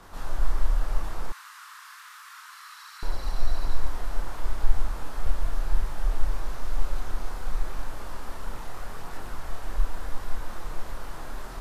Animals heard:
Pine Warbler